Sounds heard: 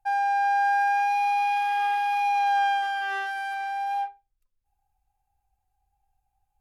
wind instrument and woodwind instrument, musical instrument, music